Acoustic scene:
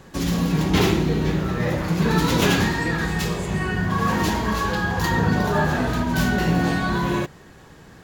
restaurant